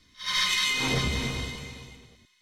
accordion crescendo 5
accordion band filtered remix
accordion, crescendo, transformation